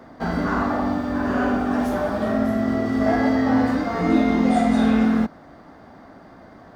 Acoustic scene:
crowded indoor